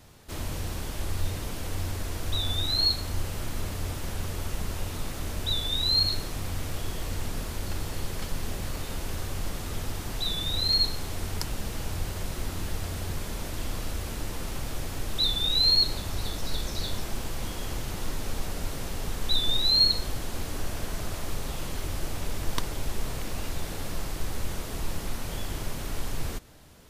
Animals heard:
Blue-headed Vireo, Eastern Wood pewee, Ovenbird